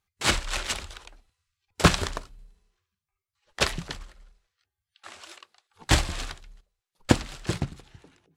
Foley sound of "angry packing," throwing objects into a box roughly. No breaking noises or anything over the top. Also suitable for someone rummaging through a clutter of objects or ransacking someone's home. Recorded inside a treated room with a Shure SM58.
pack, ransack, rummage, rustle, unpack